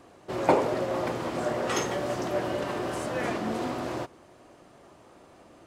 making drink 1
This is a recording of a barista preparing a coffee drink at the Folsom St. Coffee Co. in Boulder, Colorado.